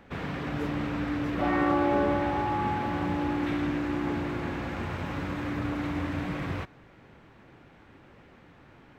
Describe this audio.
innstadt bells
passau innstadt church bells november 2016
2016, bells, cathedral, church, church-bells, innstadt, mass, november, passau